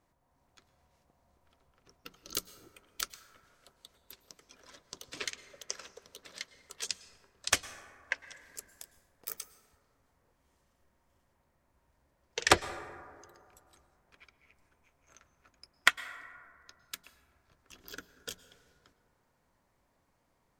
unlocking the safety frontdoor with keys needs more than one turn. then closing and locking it again. the second unlock has a pause before the mechanism finally unlocks the door. at the end the door is getting locked from the inside with keys